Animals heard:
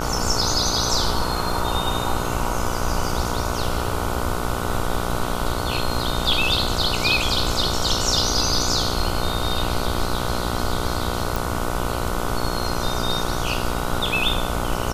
American Crow, Black-and-white Warbler, Black-capped Chickadee, Chestnut-sided Warbler, Ovenbird, Scarlet Tanager